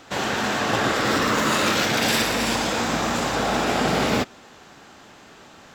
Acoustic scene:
street